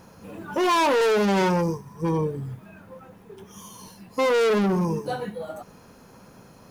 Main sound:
sigh